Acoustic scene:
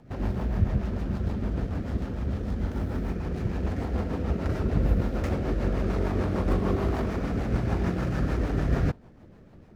residential area